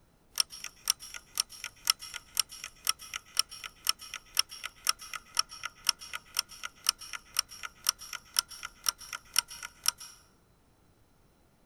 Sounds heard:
clock, mechanisms